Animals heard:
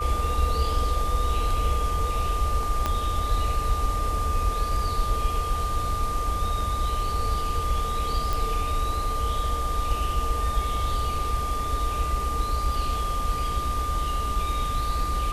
Eastern Wood-Pewee, unidentified bird